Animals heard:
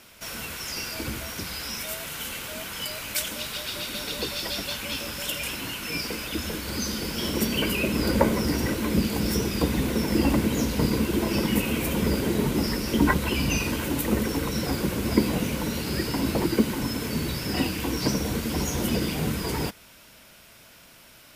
Mountain Wagtail, Northern Puffback